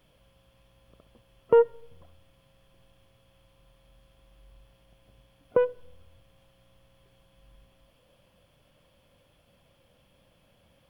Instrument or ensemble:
electric guitar